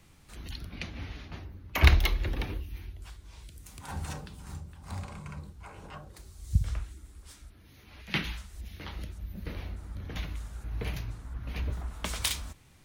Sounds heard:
footsteps, window open close